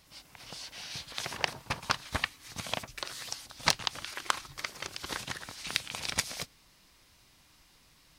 messing with paper
A recording of myself turning a piece of paper over in my hands and rustling it as if reading a letter or studying papers. There are a couple of 'scrumpling' sounds as the pages are thrown away.
reading, pages, turning, working, rustling, paper, studying